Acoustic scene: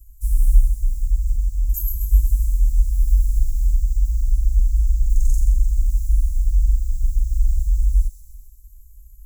elevator